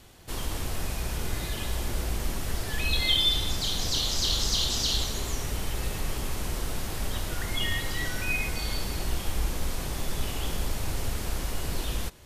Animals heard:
Black-and-white Warbler, Ovenbird, Red-eyed Vireo, Wood Thrush